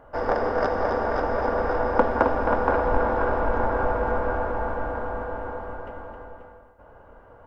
Horror CookieMonster count3
A whole ton of reverb and delay on some found-sound recordings.
dub, fx, horror, reverb, scary